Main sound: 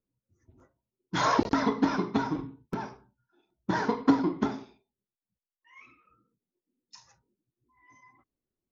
laughter